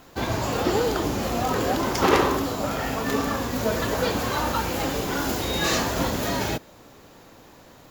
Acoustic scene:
restaurant